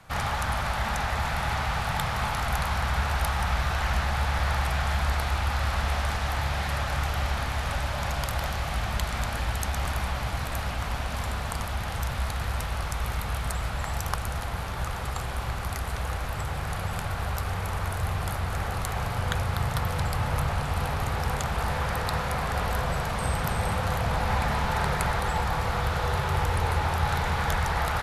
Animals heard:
unidentified bird